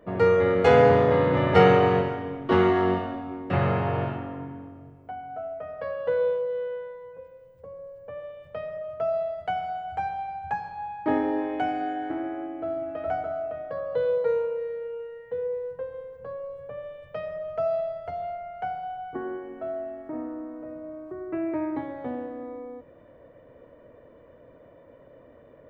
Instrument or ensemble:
solo piano